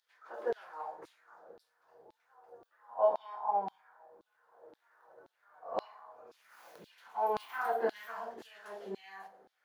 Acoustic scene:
elevator